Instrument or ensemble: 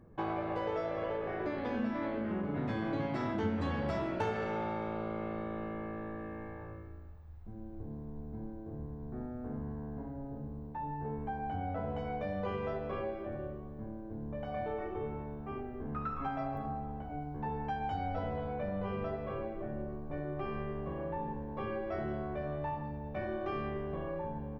solo piano